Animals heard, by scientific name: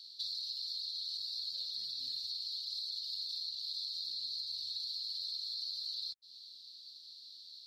Cyclochila australasiae